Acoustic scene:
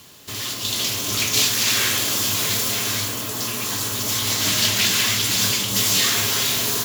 restroom